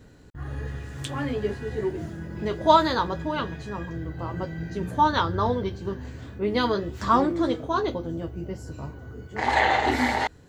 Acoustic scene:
cafe